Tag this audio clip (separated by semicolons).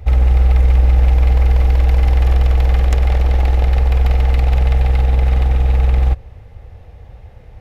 Fan; mechanizm; motor; old